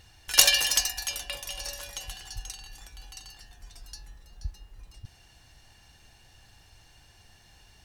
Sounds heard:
wind chime, chime, bell